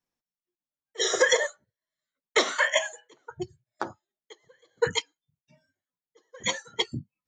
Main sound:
cough